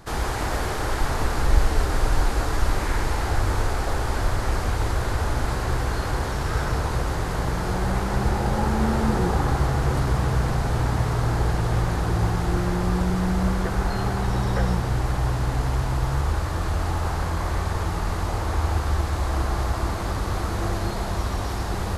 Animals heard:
Eastern Towhee